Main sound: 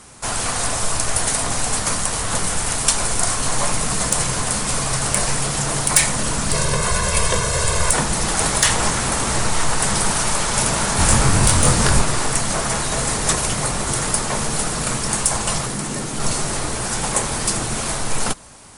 rain